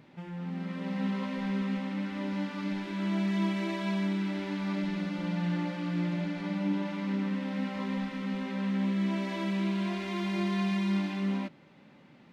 Slow Dramatic Orchestra Music
Drama, Music, slow